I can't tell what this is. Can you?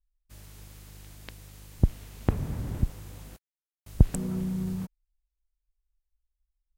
Hiss and noise and rumble of analogue tape. Sounds between studio records. Clicks of start records on tape recorder and occasional parts of previous records.
Eight different parts.
Recorded approx 1990